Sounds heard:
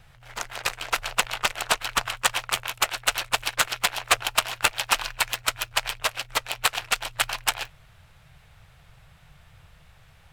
rattle